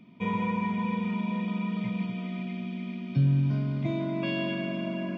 Soundscape - Dust - Ambient Guitar
Soundtrack, Synth, Background, Electric-Guitar, Acoustic, Calm, Moody, Music, Melancholic, Acoustic-Guitar, Synthesizer, Film, Atmosphere, Cinematic, Electric, Drone, Guitar, Minimal, Mood, Dramatic, Movie, Chill, Texture, Soundscape, Ambient, Pad, Instrumental, Melody, Slow, Loop